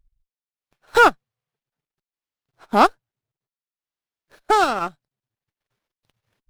Sampli Ha
cry, female, Ha, shout, voice